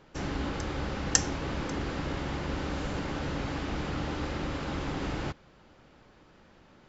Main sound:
valve